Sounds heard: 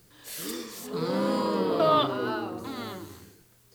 gasp, breathing, respiratory sounds